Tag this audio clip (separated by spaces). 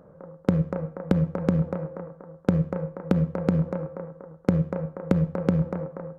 synthesized fx-pedal dub-techno zoom-pedal dub-step dubstep synthesizer stomp-box glitch-hop dark-techno techno electronic-music effect-pedal analog-fx ambient drumcode